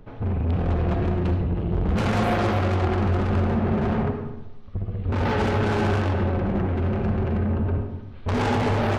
Daeodon Noises
Daeodon Noises
Roars, Noises, Daeodon